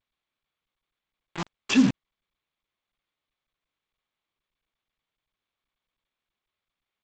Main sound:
sneeze